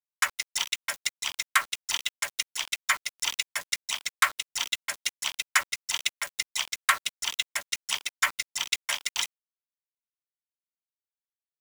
Clockwork-loop-16bars
I needed for one of my upcoming tracks a drumloop that would fit in a feeling of the stressed times we live in.